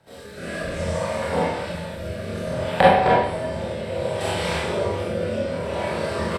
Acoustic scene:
restroom